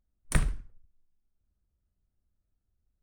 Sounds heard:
slam, door, domestic sounds and home sounds